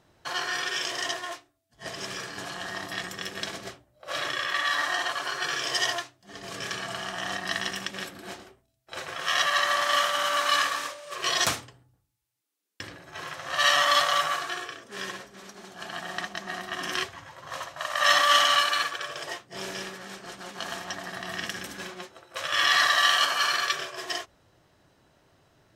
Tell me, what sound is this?
METAL SFX & FOLEY, Long Screeching metal scrapes on stone
Some metal based sounds that we have recorded in the Digital Mixes studio in North Thailand that we are preparing for our sound database but thought we would share them with everyone. Hope you like them and find them useful.
Alex, Boyesen, Digital, Ed, long, METAL, Mixes, scrapes, screeching, Sheffield, stone